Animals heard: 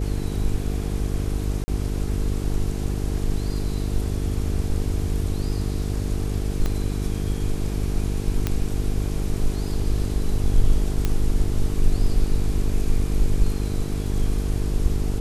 Black-capped Chickadee, Eastern Phoebe